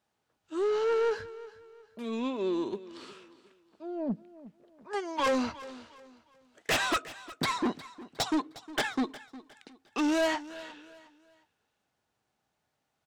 AS092866 disdain
voice of user AS092866
aversion, contempt, despite, despitefulness, disdain, disgust, female, loathing, voice, woman, wordless